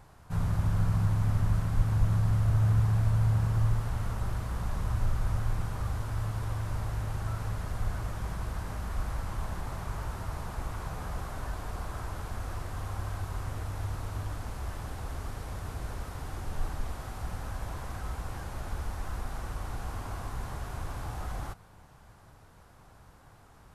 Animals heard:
Canada Goose